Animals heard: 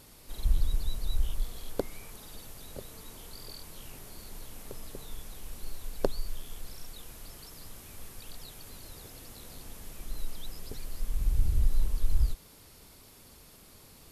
Eurasian Skylark